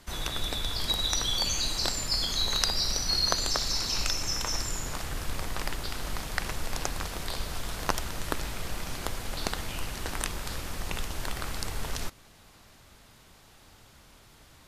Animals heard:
Pine Warbler, Scarlet Tanager, Winter Wren